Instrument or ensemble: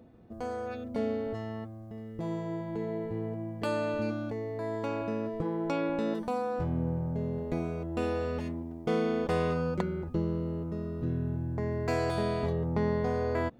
acoustic guitar